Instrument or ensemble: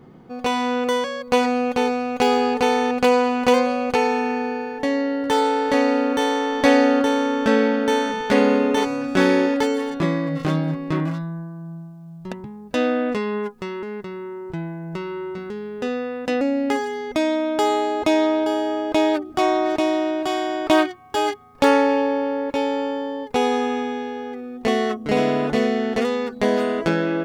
acoustic guitar